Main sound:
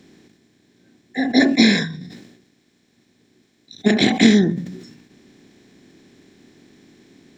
throat clearing